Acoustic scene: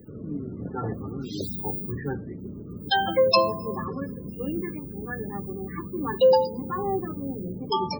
car